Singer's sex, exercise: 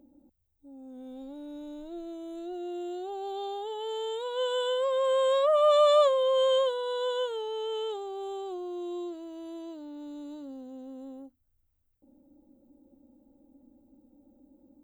female, scales